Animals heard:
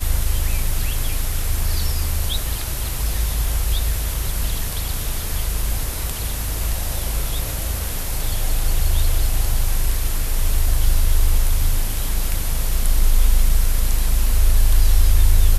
Hawaii Amakihi